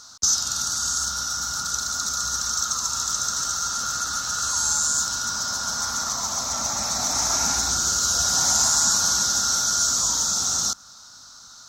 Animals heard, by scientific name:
Magicicada septendecim